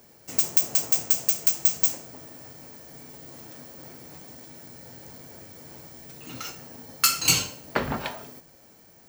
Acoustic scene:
kitchen